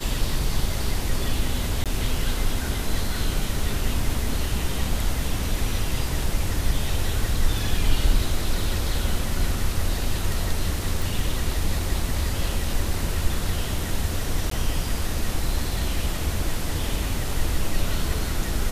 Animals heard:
Black-capped Chickadee, Blue Jay, Brown Creeper, Ovenbird, Unknown